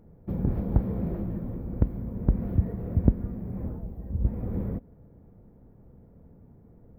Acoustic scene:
subway